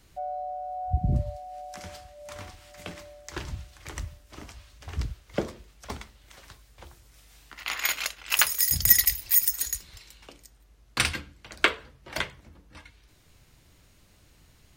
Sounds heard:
bell ringing, door open close, footsteps, keychain